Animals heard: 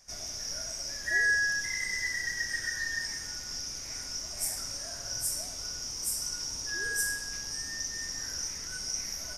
Amazonian Motmot, Black-faced Antthrush, Cinereous Tinamou, Gray Antbird, Hauxwell's Thrush, Plumbeous Pigeon, White-throated Toucan